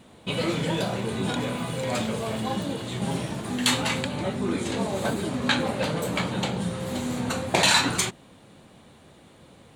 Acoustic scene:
restaurant